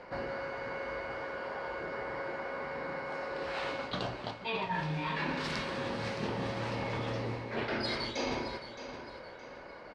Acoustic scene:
elevator